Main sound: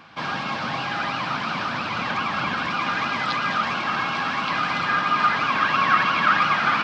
siren